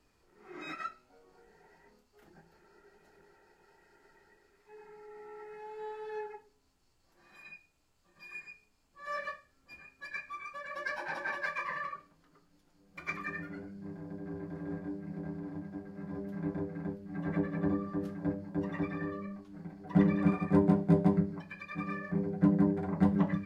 Cello in electroacoustic music
This is a recording made in a rehearsal session for an electroacoustic orchestra, where cello is played and the resulting sound is morphed.
electro-acoustic, staccato